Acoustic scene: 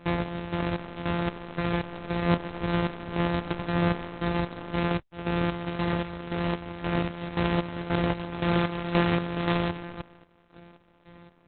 restaurant